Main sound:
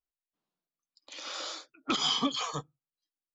cough